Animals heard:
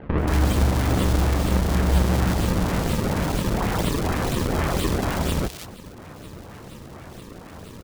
Blackburnian Warbler, Eastern Wood pewee, Ovenbird, Pine Warbler, Red-eyed Vireo